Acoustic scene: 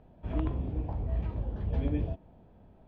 crowded indoor